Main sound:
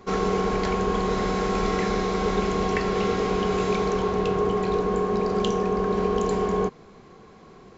pump